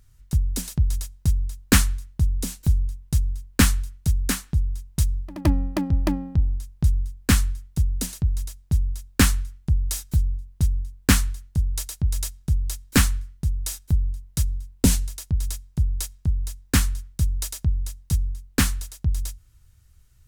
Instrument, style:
drum kit, reggae